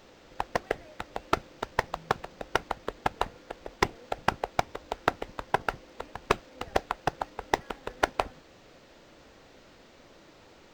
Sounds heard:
tap